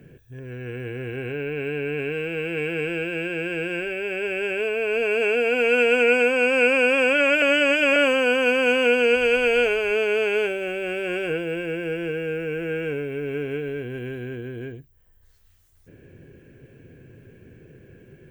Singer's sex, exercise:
male, scales